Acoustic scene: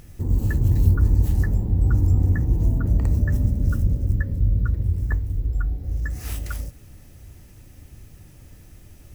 car